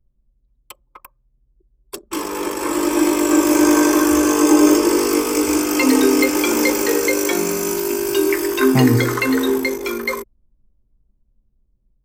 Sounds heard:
coffee machine, phone ringing, running water